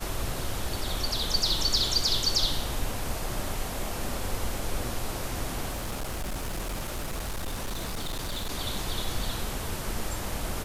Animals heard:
Ovenbird